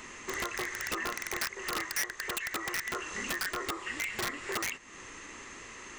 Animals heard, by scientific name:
Boana bischoffi, Boana faber, Leptodactylus latrans